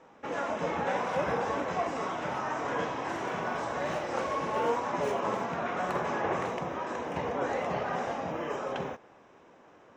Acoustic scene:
cafe